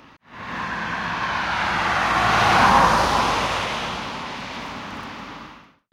A passing car with appr. 100 km/h on a wet road